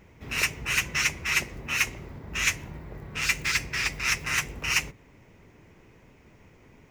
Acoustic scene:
park